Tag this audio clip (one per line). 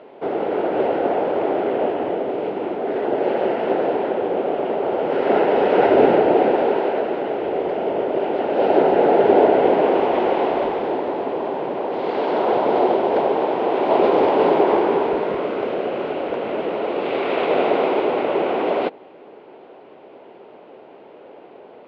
water
sea
field-recording
nature